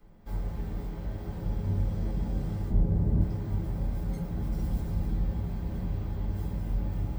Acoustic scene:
car